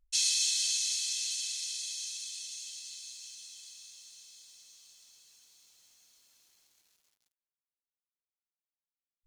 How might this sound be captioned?
Rev Cymb 16
Reverse Cymbals
Digital Zero
cymbals, reverse, cymbal, echo, fx